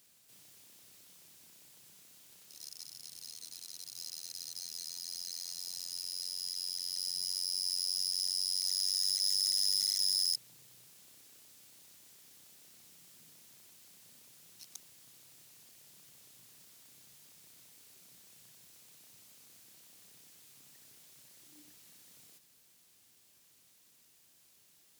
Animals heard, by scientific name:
Pteronemobius lineolatus